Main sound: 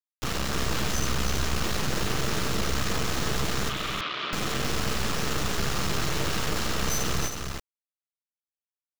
fan